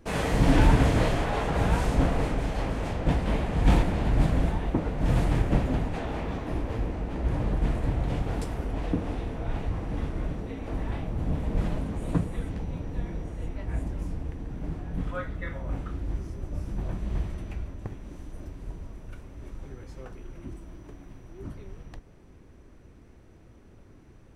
Subway Interior Chatter Amb 03
Subway interior car chatter, operator announcement, reporting misconduct, male voice
NYC, H4n, Zoom, field-recording, subway, MTA